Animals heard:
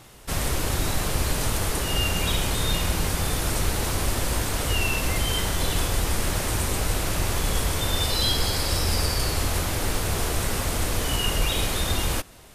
Hermit Thrush, Orange-crowned Warbler